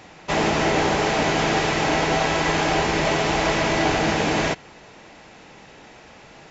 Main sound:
fan